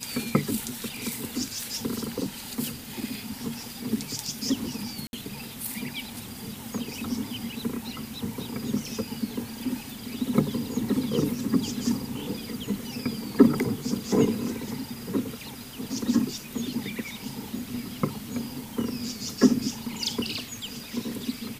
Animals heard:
Scarlet-chested Sunbird, Tawny-flanked Prinia